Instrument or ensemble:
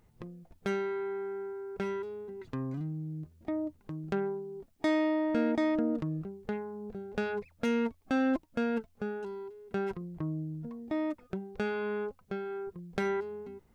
acoustic guitar